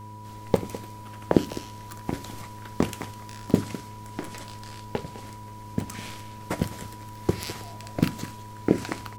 concrete 17a boots walk
Walking on concrete: boots. Recorded with a ZOOM H2 in a basement of a house, normalized with Audacity.